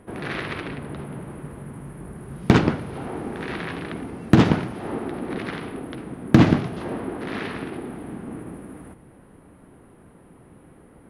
Due to the Corvid-19 pandemic all organised firework displays were cancelled to prevent large gatherings of people. Many private individuals held their own firework displays.
This recording was made with a DIY SASS microphone consisting of 2 x 4 EM-172 microphones.